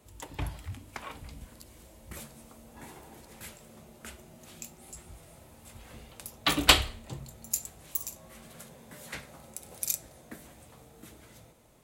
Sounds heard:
door open close, footsteps, keychain